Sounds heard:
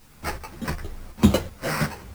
footsteps